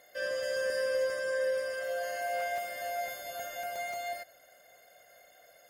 This is the background music that I have created for my first game in GarageBand with String Movements. It can work best when you include it with dark and gloomy themed scenes for a movie or a game. I would love to know where you will be using it!